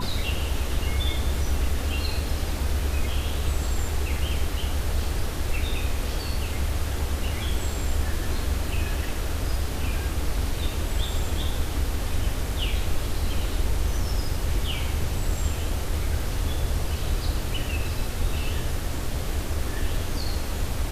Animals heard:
Hermit Thrush, Red-eyed Vireo